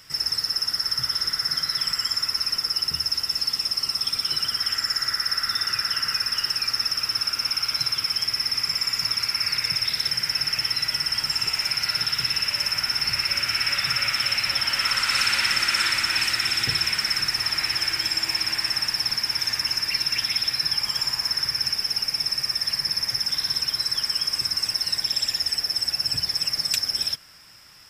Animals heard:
Rattling Cisticola